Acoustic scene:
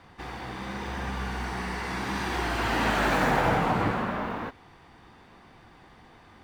residential area